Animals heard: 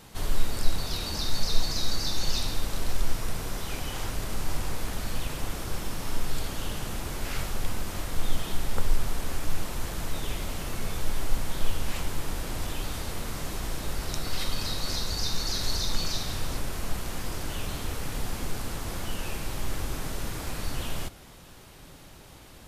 Ovenbird, Red-eyed Vireo